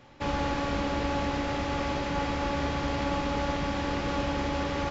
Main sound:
fan